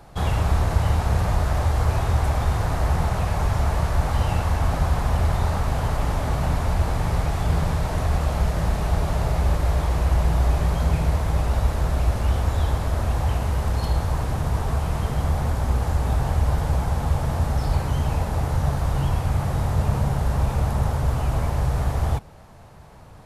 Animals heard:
Gray Catbird